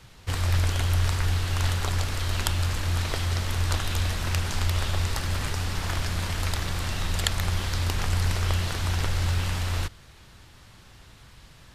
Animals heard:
Red-eyed Vireo